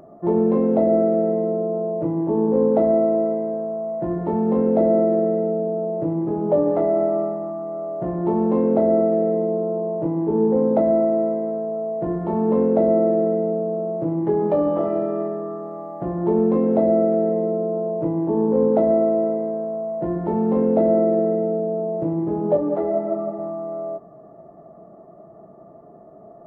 Piano loops 043 octave long loop 120 bpm
120, bpm, free, loop, music, Piano, reverb, samples, simple, simplesamples